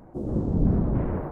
gas.whooosh
Whoosh of air.
you can support me by sending me some money:
air, balon, baloon, gas, hiss, hot, ignition, luft, swiish, swish, swoosh, whoosh